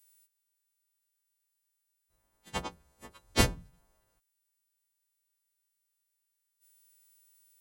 Close perspective, inside